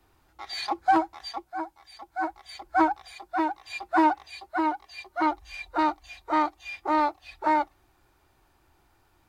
Aasi huutaa / Donkey roaring, yelling
Aasin huutosarja.
Paikka/Place: Egypti / Egypt, Deir Abu Hennis
Aika/Date: 1978
Animals, Domestic-Animals, Field-Recording, Finland, Finnish-Broadcasting-Company, Soundfx, Suomi, Tehosteet, Yle, Yleisradio